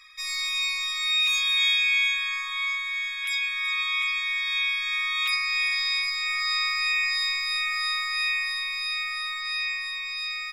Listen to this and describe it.
FX Athenas Waveform
A synthesized waveform, used as a weapon by a supervillain on Mission: Rejected.